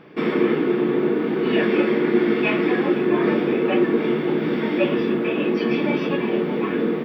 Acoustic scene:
subway